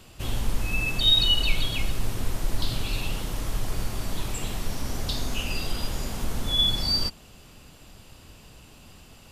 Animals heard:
Black-throated Green Warbler, Hermit Thrush, Red-eyed Vireo, Scarlet Tanager